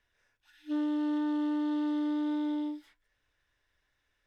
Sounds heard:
wind instrument and woodwind instrument, musical instrument, music